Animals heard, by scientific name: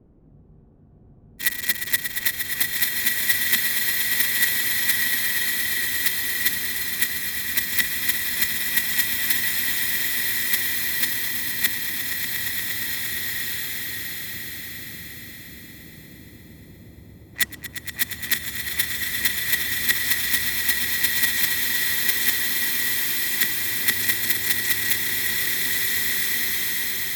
Tessellana tessellata